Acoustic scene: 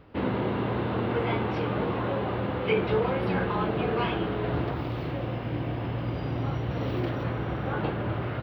subway